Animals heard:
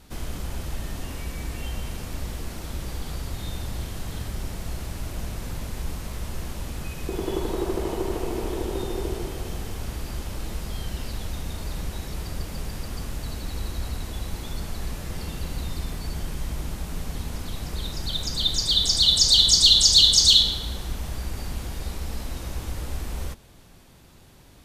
Black-capped Chickadee, Black-throated Blue Warbler, Black-throated Green Warbler, Hermit Thrush, Ovenbird, Pileated Woodpecker, Winter Wren